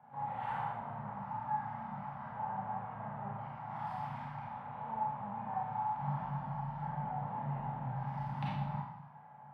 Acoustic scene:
bus